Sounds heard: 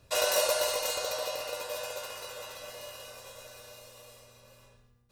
hi-hat, cymbal, percussion, musical instrument, music